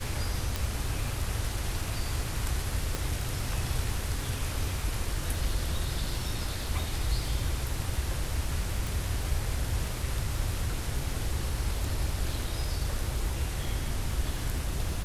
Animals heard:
Common Yellowthroat, Gray Catbird